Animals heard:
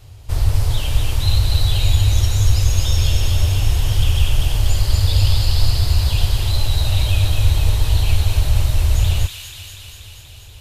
Brown Creeper, Eastern Wood pewee, Pine Warbler, Red-eyed Vireo